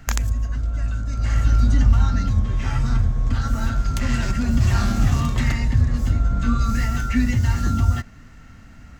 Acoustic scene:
car